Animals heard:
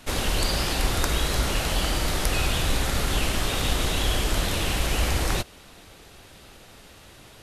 Eastern Wood-Pewee, Red-eyed Vireo, unidentified bird